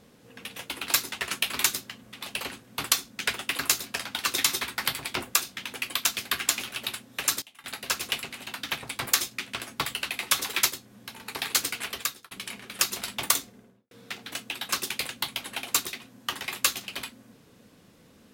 typing hyperactive
Extremely fast typing on a PC keyboard